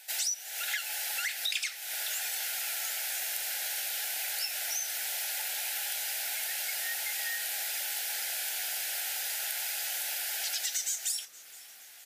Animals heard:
Sulphur-breasted Bushshrike